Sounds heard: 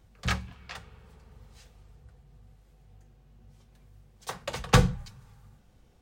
door open close